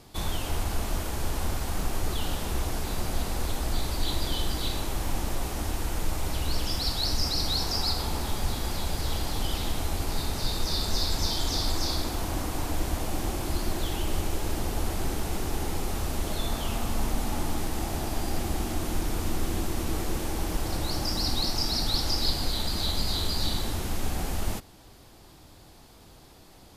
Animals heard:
Blue-headed Vireo, Common Yellowthroat, Ovenbird